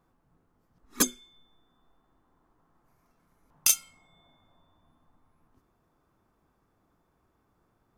Breadknife drawing
Foley used as sound effects for my audio drama, The Saga of the European King. Enjoy and credit to Tom McNally.
This is a succession of sounds of me ringing my sharp breadknife against a chair leg or another, less noisy knife. Due to the serration it makes a beautiful, long-tailed singing noise the way swords do in movies but don't do in real life. Useful for swordfight SFX and possibly UI functions like menu selections in a game.
blade, draw, knife, knifefight, metal, ring, scrape, sheath, shing, singing-blade, sword, sword-fight, swordfight